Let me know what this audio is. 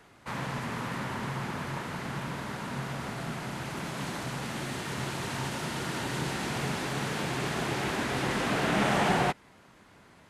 bird calls leaves swirl wind blows and traffic passes
A bird calls as the wind blows through the trees and traffic passes. You can hear the leaves clattering on the concrete.